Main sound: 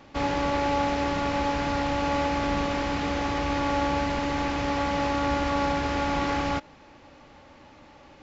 fan